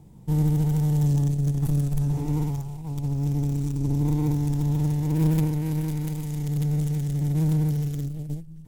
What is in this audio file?
A large bumblebee recorded using a Sony PCM D50 with the built-in mics.